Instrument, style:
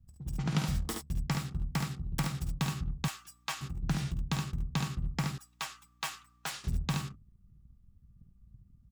drum kit, punk